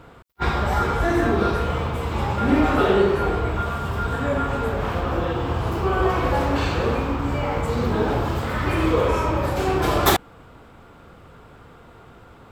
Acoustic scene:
restaurant